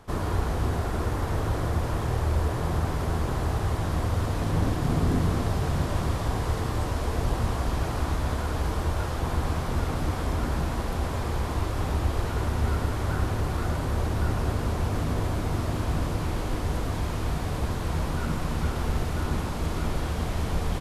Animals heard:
American Crow